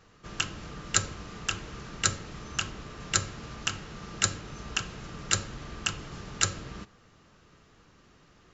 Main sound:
valve